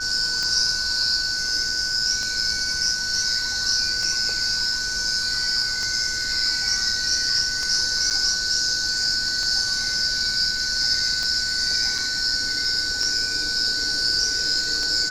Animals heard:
Black-faced Antthrush, Fasciated Antshrike, Hauxwell's Thrush, Mealy Parrot, Thrush-like Wren, unidentified bird